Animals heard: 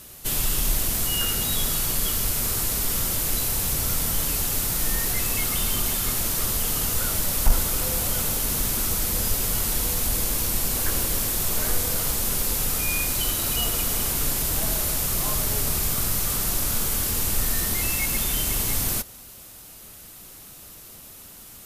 American Crow, Hermit Thrush